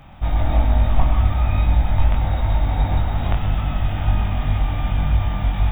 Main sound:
mosquito